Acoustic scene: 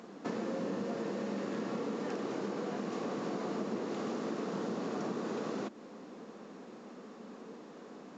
subway